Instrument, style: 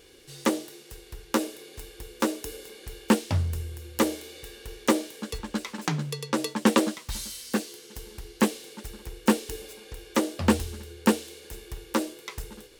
drum kit, rock